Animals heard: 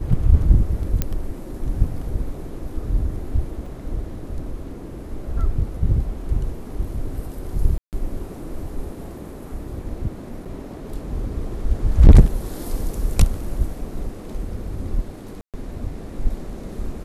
Canada Goose